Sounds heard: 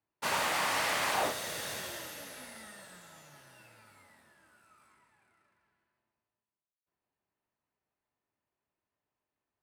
domestic sounds and home sounds